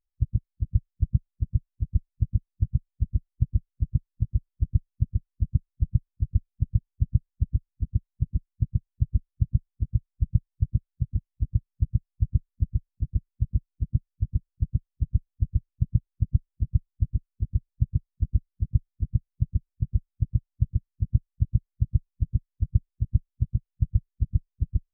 heartbeat-150bpm
A synthesised heartbeat created using MATLAB.
heart, heart-beat, heartbeat